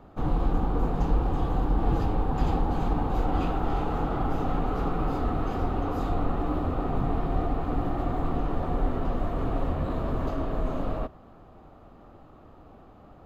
Budapest Metro line 2. from Örs vezér tere to Blaha Lujza tér (five stations). Ambiance sounds were recorded by MP3 player during the trip.
subway, underground, metro, transport, motor, vehicle, field-recording, horror